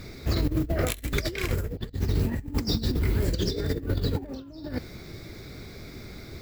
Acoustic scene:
park